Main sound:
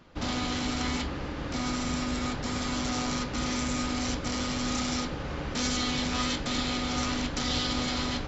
slide rail